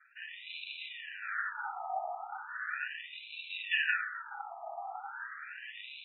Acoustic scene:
cafe